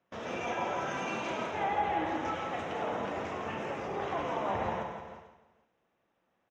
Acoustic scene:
crowded indoor